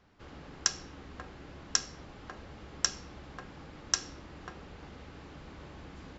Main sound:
valve